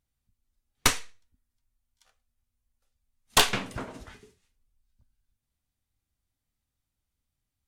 Foam Smash
A large piece of foam being smashed.